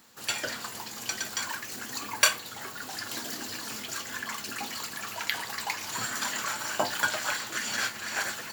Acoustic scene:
kitchen